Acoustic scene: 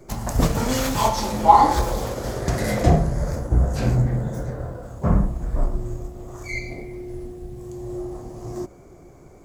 elevator